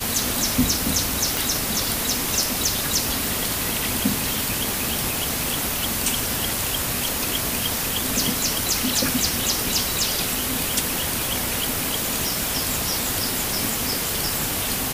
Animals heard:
Red-fronted Prinia